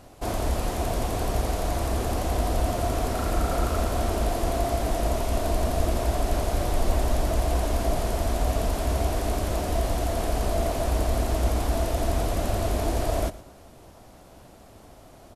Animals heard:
Downy Woodpecker